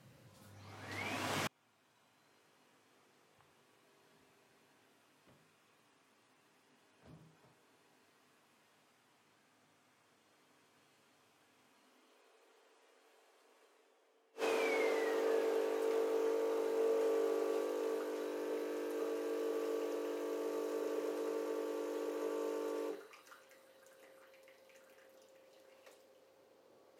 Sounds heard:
coffee machine, vacuum cleaner, window open close